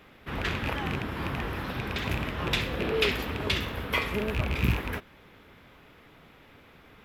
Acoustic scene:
residential area